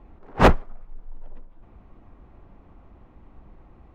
A tissue being quickly pulled from a full box of tissues
scrunched, crumpled, paper